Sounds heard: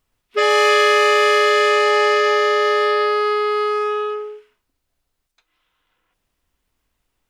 wind instrument and woodwind instrument, musical instrument, music